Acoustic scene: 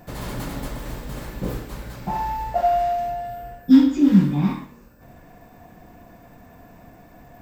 elevator